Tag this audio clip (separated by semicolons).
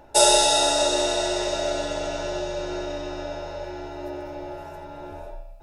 cymbal; perc; percussion; ride